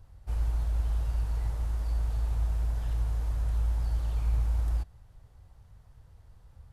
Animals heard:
Red-eyed Vireo